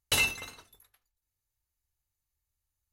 verre brisé broken glass
verre, bris